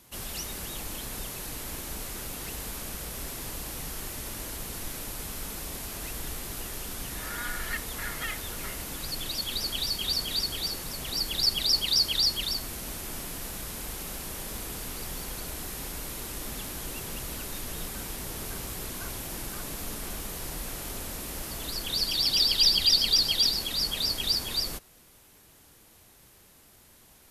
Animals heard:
Erckel's Francolin, Hawaii Amakihi, House Finch